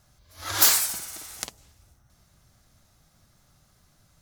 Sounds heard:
fireworks, explosion